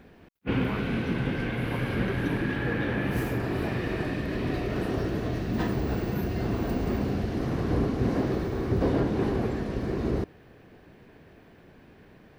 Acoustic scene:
subway